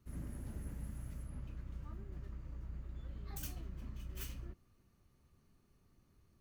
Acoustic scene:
bus